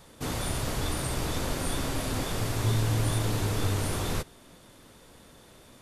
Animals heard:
Chestnut-capped Brushfinch